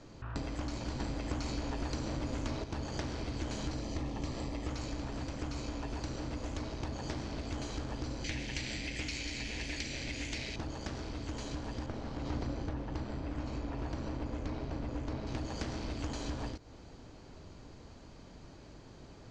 dub drums 019 dubjazz
reaktor, sounddesign, experimental, drums, dub